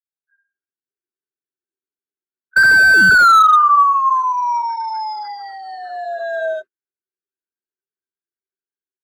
Sound of slide whistle (up and down). Sound recorded with a ZOOM H4N Pro.
Son d’une flûte à coulisse (montée et descente). Son enregistré avec un ZOOM H4N Pro.